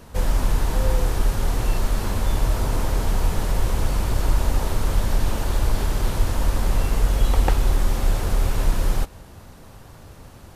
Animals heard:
Hermit Thrush, Mourning Dove